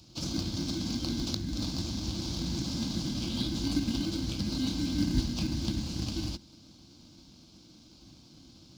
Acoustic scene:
subway station